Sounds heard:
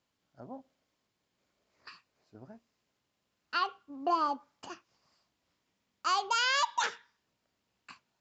speech, human voice